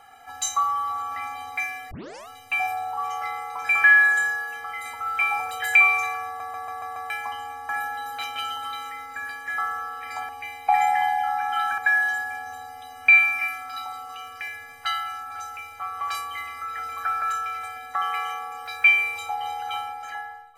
5.1 in file name is nothing to do with surround sound.